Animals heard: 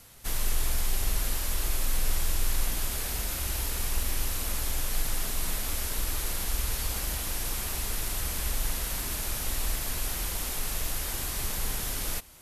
Hawaii Amakihi